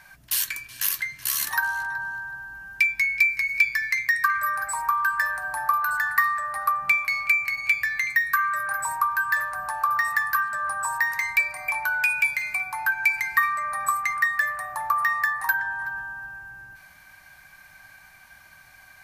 An automatic music box playing Beethoven's Fur Elise. Recorded with an iPhone, added compression and a little tape echo.